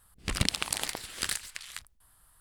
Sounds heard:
crumpling and crinkling